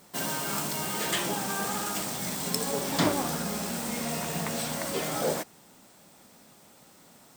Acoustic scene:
restaurant